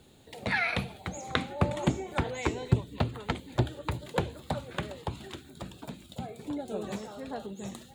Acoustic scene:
park